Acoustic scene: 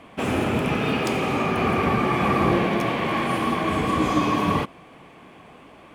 subway station